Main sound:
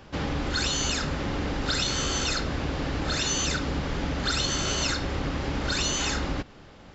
slide rail